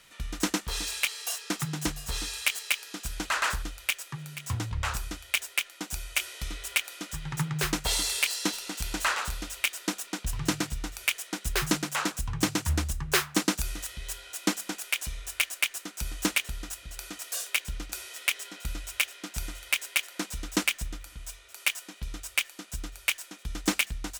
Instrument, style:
drum kit, latin